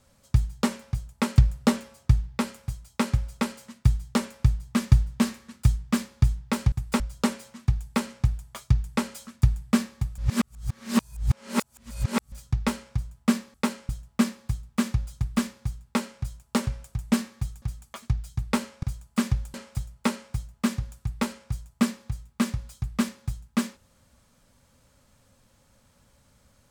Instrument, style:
drum kit, rock